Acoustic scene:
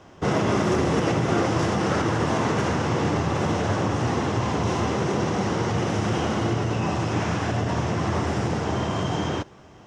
subway station